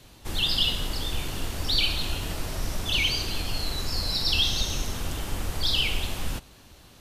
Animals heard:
Black-throated Blue Warbler, Black-throated Green Warbler, Red-eyed Vireo